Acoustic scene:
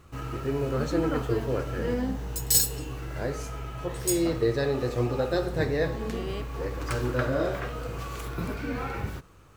restaurant